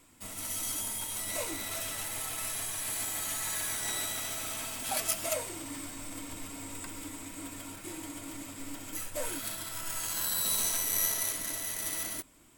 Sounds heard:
sawing, tools